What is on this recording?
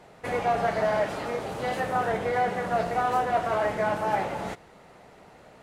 Recorded at Yokohama station platform during transport collapse due to disruption of JR Keihin Tohoku line. Big crowd of people could not make back to Tokyo from the Yokohama fireworks display. Sounds of public announces, people walking and talking, trains departing. Recoded 4th of August 2015 Olympus DS-750, no editing